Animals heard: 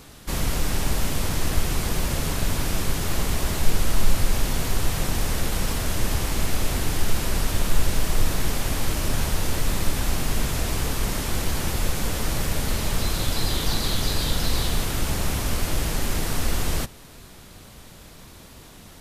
Ovenbird